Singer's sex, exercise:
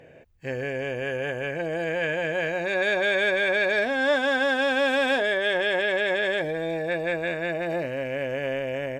male, arpeggios